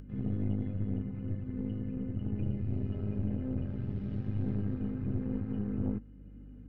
cine background10
spooky, deep, music, soundscape, space, film, ambience, ambient, mood, sci-fi, pad, scary, background, movie, dark, hollywood, atmosphere, thiller, suspense, dramatic, drone, thrill, drama, trailer, horror, cinematic, background-sound